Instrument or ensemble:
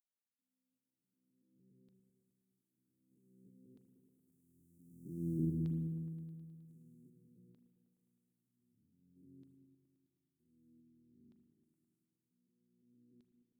acoustic guitar